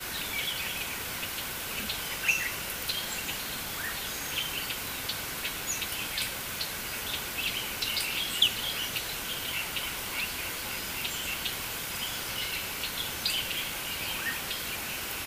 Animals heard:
Scarlet-chested Sunbird